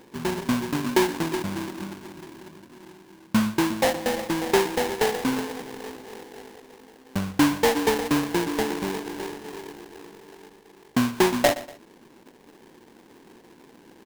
A hookline I made with Alchemy 1.5 in Numerology